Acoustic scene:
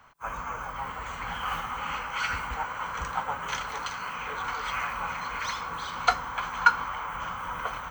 park